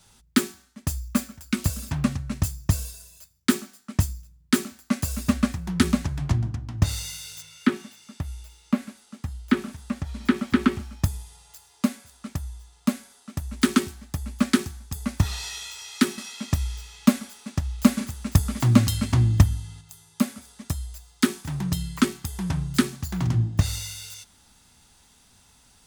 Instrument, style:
drum kit, funk